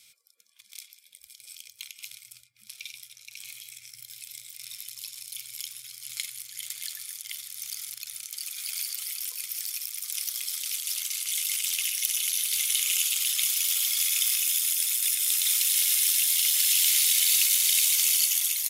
rain stick long
an unprocessed sample of a small rainstick. recorded using Adobe Soundbooth, noise reduction applied to eliminate room hum. Mic: Sterling ST-66 large tube condenser.